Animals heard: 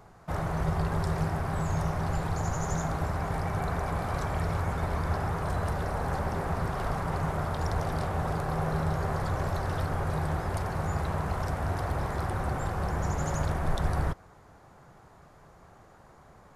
Black-capped Chickadee, Tufted Titmouse